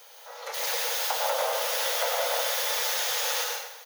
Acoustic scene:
restroom